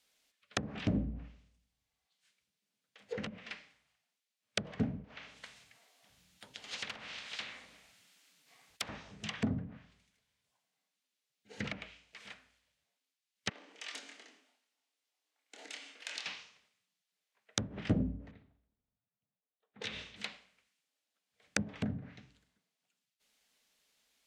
Wooden door 1, opening and closing with different speeds and articulations
DOOR #1
Opening and closing an old wooden kitchen door in a old 1920's workers' settlement building.
Different speeds and articulations from soft to hard to match the tone to whatever is needed.